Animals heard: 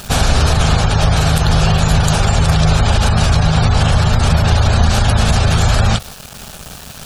Black-capped Chickadee